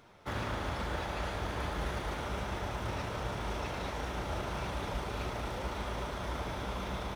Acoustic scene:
street